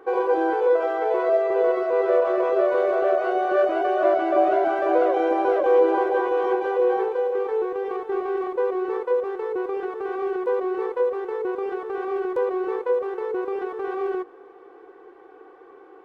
portamento-MIX
Synth sound created in ICHI. 124 bpm
These loops were created for a track which was a collab with AlienXXX for the Thalamus Lab 'Open collaboration for the creation of an album'
This sample was created by AlienXXX who used audacity to tranform the original samples into this beautiful mix.